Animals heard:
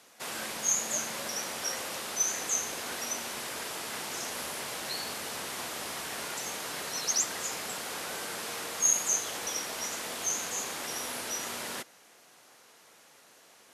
Cabanis's Wren, Rufous-tailed Hummingbird